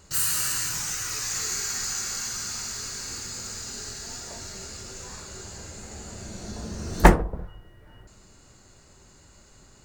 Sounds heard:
sliding door, train, rail transport, vehicle, door, domestic sounds and home sounds